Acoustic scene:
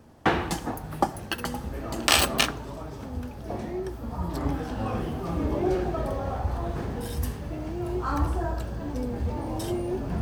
restaurant